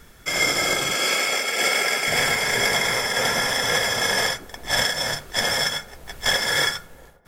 This is two slabs of concrete , one on top of the other, and scraped together. Brings to mind a stone tomb being opened (or a concrete coffin)
slab, cement, sliding, tomb, scraping, concrete